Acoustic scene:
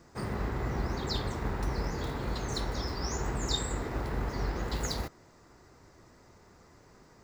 park